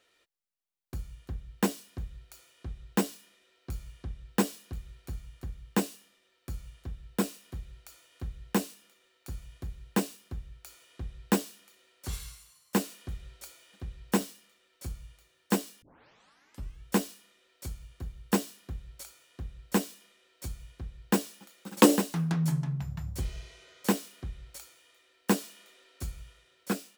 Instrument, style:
drum kit, rock